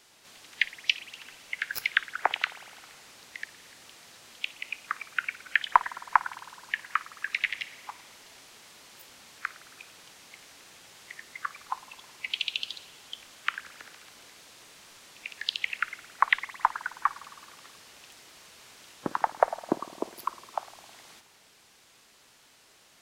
East Finchley Bats 26th July 2018
Silence truncated
Microphone: Magenta Bat5
Recorder: Olympus LS10
Processing: Audacity
Location: East Finchley
Bats, Field, recording, Wildlife